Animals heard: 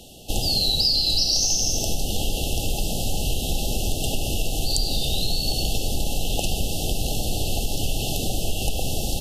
Black-throated Blue Warbler, Eastern Wood pewee, Red-eyed Vireo